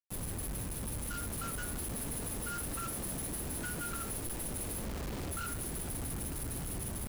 Midwife toad extract
Two midwife toads calling. Dordogne, France 2007.